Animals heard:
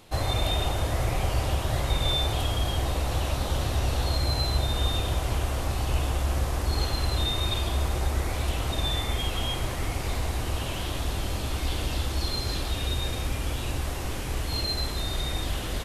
Black-capped Chickadee